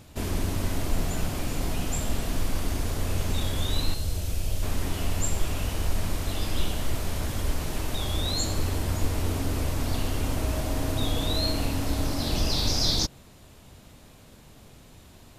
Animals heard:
Black-capped Chickadee, Eastern Wood pewee, Ovenbird, Red-eyed Vireo, Scarlet Tanager